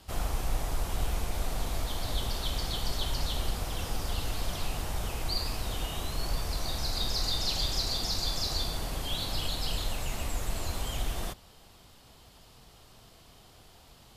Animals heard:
Black-and-white Warbler, Chestnut-sided Warbler, Eastern Wood pewee, Mourning Warbler, Ovenbird